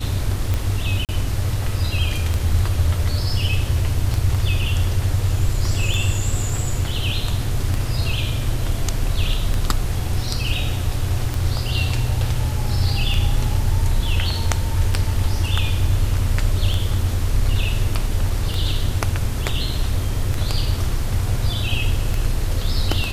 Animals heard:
Black-and-white Warbler, Red-eyed Vireo